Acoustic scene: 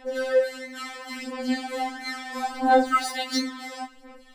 cafe